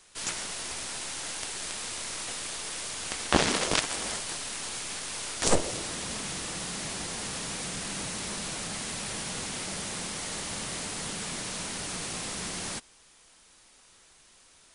sample exwe 0202 cv fm lstm 256 3L 03 lm lstm epoch5.56 1.6729 tr
generated by char-rnn (original karpathy), random samples during all training phases for datasets drinksonus, exwe, arglaaa